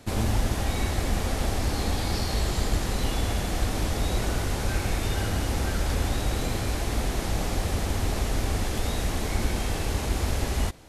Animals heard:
American Crow, Common Yellowthroat, Eastern Wood-Pewee, Wood Thrush